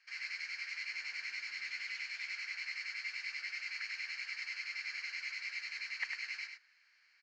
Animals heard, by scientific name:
Cicada orni